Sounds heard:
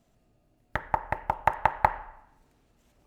knock, door, domestic sounds and home sounds